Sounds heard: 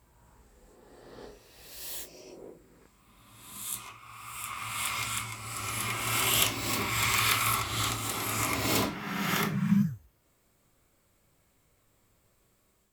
keyboard typing